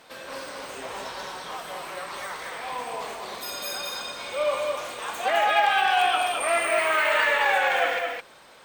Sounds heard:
shout, livestock and farm animals and working animals, human voice, animal